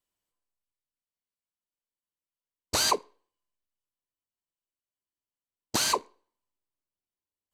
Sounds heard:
drill, power tool, tools